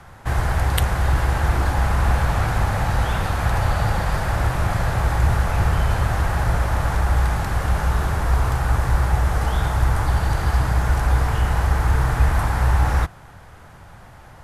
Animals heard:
Eastern Towhee